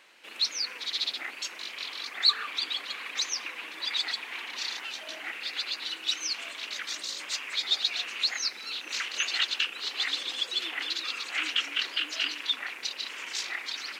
20110320 spring.marsh.atmosphere.02
close marsh ambiance with frog and varied bird calls (Little Grebe, Swallow, Coot, Crested Lark and more. Recorded at the Donana marshes, S Spain. Shure WL183, Fel BMA2 preamp, PCM M10 recorder